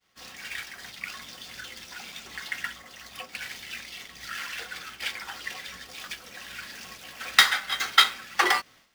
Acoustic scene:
kitchen